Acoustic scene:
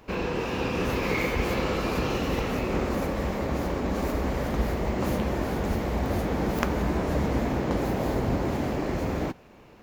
subway station